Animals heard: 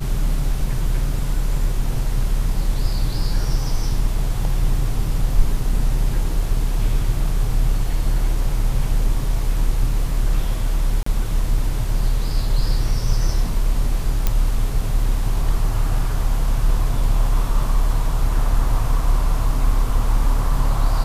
Northern Parula